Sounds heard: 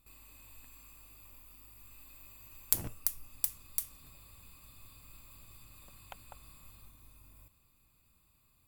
fire